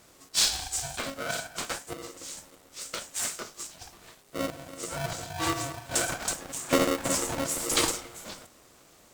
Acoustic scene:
elevator